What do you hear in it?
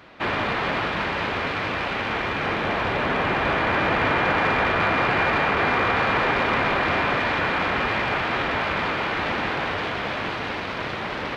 Radio Static Short Wave Noise 3
Some radio static, may be useful to someone, somewhere :) Recording chain Sangean ATS-808 - Edirol R09HR